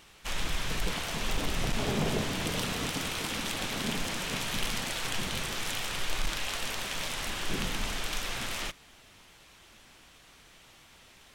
lluvia con truenos, algunas voces en ciertos momentos... storm with somw thunders
nature, storm